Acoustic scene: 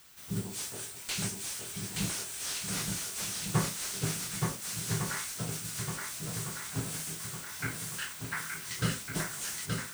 restroom